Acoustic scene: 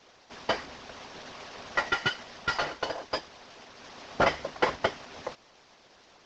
kitchen